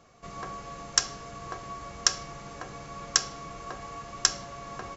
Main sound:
valve